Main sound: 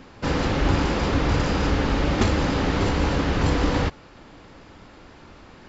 slide rail